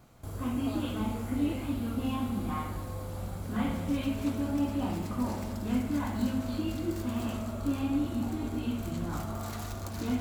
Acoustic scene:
subway station